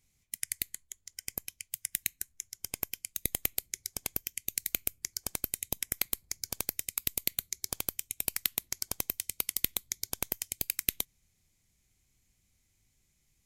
A stereo recording of the ratchet on a Carpenters Brace (As in bit and brace). Zoom H2 front on-board mics.